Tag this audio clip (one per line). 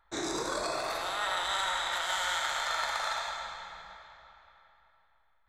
Horror
Dying
Cries
Monster
Creature
Growl
Thriller
Alien